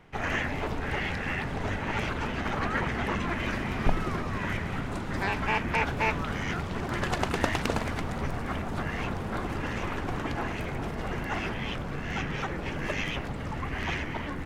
Park ambience with ducks